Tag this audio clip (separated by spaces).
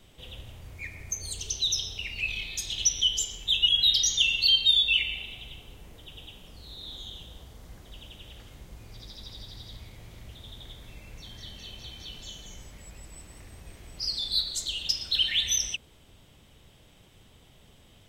flickr blackcap wind field-recording birdsong